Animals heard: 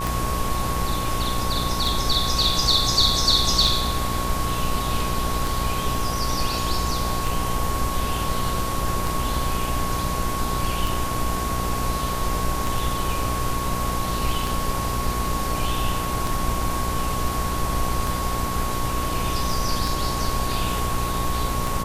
Chestnut-sided Warbler, Ovenbird, Red-eyed Vireo